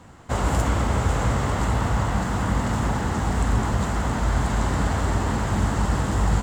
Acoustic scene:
street